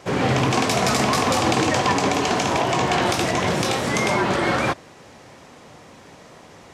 Spin the wheel sound
Spin the wheel and pick your prize!
arcade, games, roulette, video-games